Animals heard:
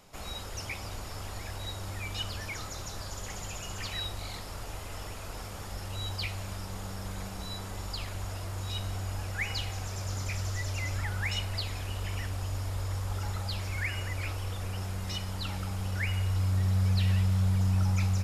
Black-backed Puffback, Slate-colored Boubou, Variable Sunbird